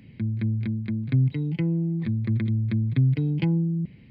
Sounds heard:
electric guitar, guitar, plucked string instrument, musical instrument, music